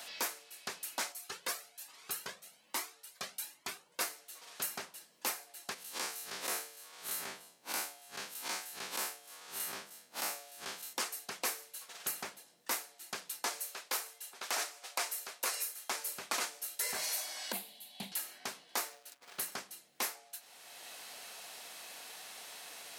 Drums Funk Groove 3
Funky, groovy drum beat I recorded at home.
Recorded with Presonus Firebox & Samson C01.